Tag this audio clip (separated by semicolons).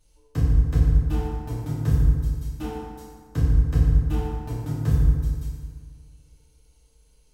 Drum; ambient; electro; loop; rythm